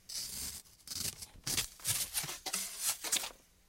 Metal scrape and slide
cloth, object, metal, fabric, swish